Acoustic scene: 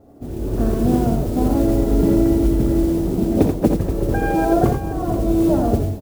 car